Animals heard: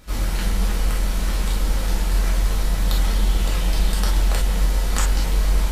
Purple Finch